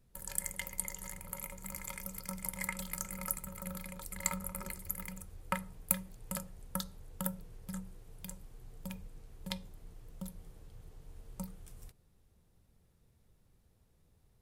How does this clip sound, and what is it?
baby birth showerdrain
Sounds from the hospital during the birth of a baby, shower drain recorded with DS-40.